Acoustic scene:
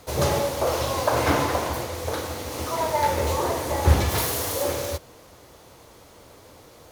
restroom